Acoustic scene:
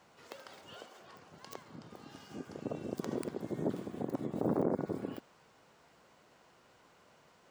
residential area